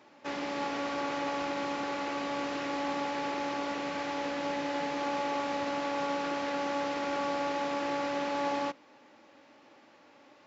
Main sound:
fan